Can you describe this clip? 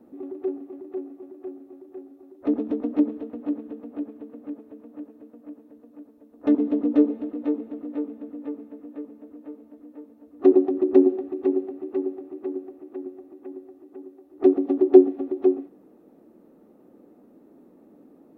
Charvel Guitar ran thru Axe-FX synth patch. Recorded @ 120BPM